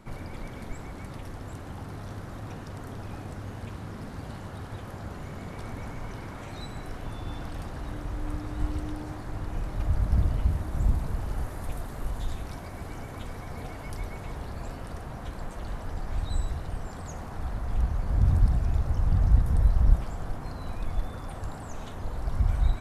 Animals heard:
Black-capped Chickadee, Common Grackle, Tufted Titmouse, White-breasted Nuthatch